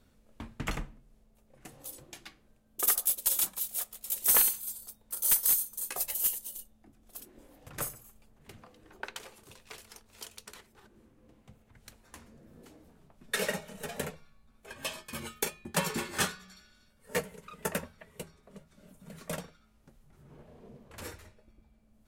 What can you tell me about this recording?
The sound of someone movin cutlery ZOOM H5